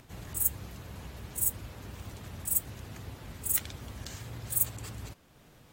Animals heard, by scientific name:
Pholidoptera griseoaptera